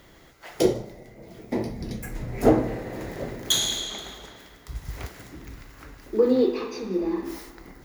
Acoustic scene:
elevator